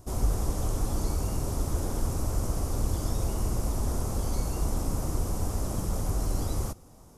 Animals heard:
American Goldfinch